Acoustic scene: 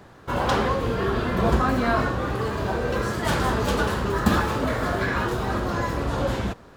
cafe